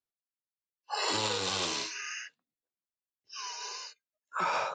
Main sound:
sniff